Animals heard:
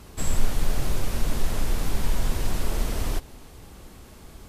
Brown Creeper